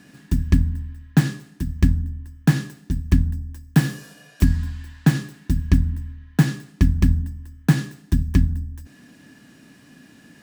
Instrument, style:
drum kit, rock